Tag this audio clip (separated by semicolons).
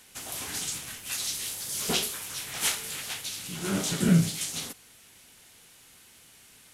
background; morning; Shower